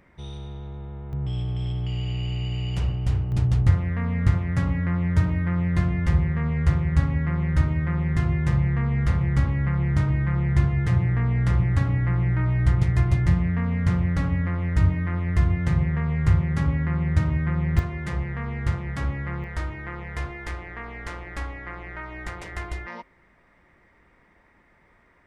Calm & relaxing music #2
You can use this loop for any of your needs. Enjoy. Created in JummBox/BeepBox.
melody, calm, background, soundtrack, soothing, relaxing, peace, ost, atmosphere, peaceful, game, music, theme, slow, loop, sample